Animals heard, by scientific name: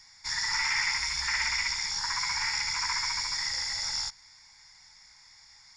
Boana albopunctata